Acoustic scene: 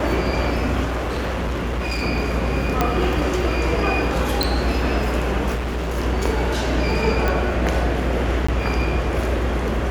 subway station